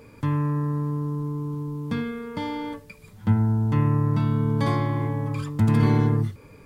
off timing abstract strum
Yamaha acoustic through USB microphone to laptop. An odd timed phrase.
chord, phrase, guitar